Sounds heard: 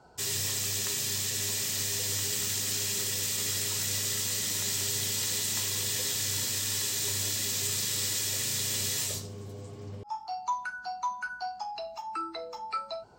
phone ringing, running water